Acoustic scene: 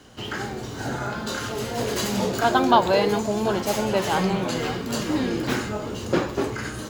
restaurant